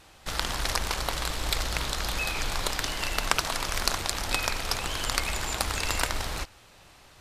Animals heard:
American Robin, Blackburnian Warbler